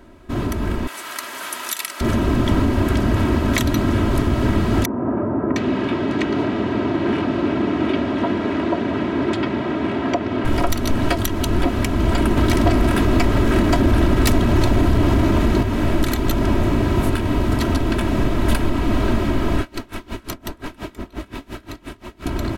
Sound of boats in the pier of Gandía in an afternoon of a day of November with calm weather. You can hear sounds of boats created with the wind with the ambient sound of mediterranean sea.